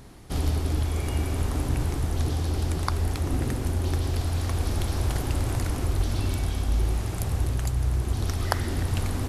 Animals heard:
Red-bellied Woodpecker, Wood Thrush